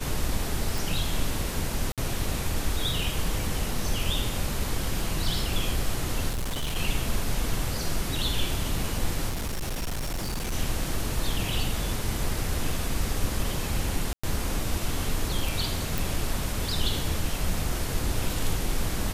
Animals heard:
Black-throated Green Warbler, Red-eyed Vireo